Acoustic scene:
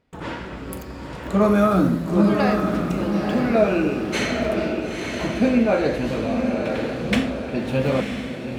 restaurant